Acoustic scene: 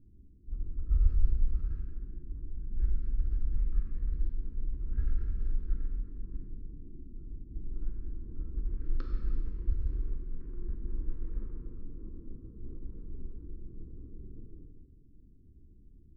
park